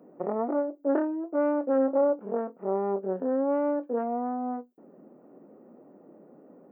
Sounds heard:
brass instrument, musical instrument, music